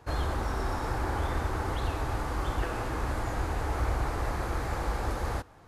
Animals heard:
unidentified bird